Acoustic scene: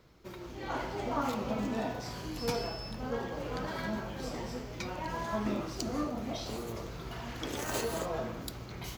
restaurant